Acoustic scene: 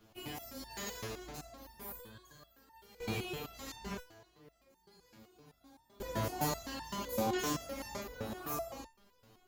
cafe